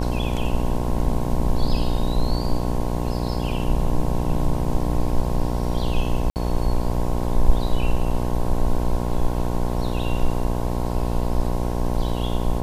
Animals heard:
Black-throated Green Warbler, Eastern Wood pewee, Red-eyed Vireo